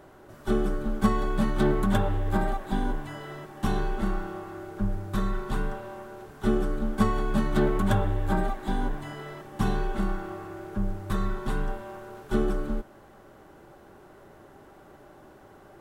I recorded the acoustic guitar with Audacity, then added the FX with Reaper. It is named 5pm because that was the time when I recorded it.
In Reaper I made 3 tracks of the same recording and added different FX to each one:
Track 1 contained reverb and flange with adjusted tempo.
Track 2 contained a pitch delay doubler.
Track 3 contained a resonant lowpass filter - low quality.
acoustic, guitar, music